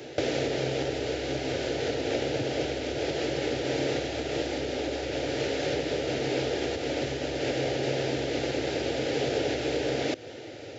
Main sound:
fan